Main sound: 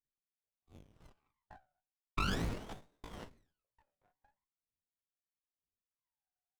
cough